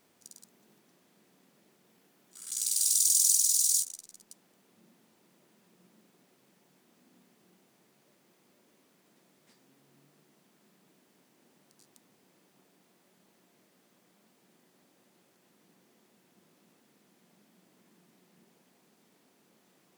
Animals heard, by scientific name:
Chorthippus eisentrauti